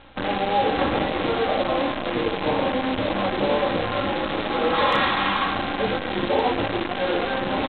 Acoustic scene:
cafe